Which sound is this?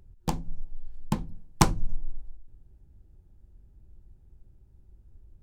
14. Saltos niña
jump, kid